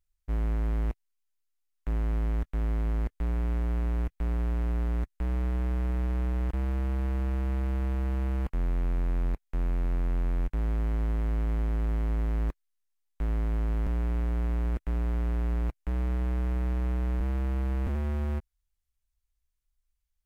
Target Lock 90 bpm Beep
A target lock beep (in my mind similar to the beeps heard in the Death Star strategy session in Star Wars) playing at 90 BPM.
Weapon, Sci-Fi, HUD, Action, Laser, Lock, Target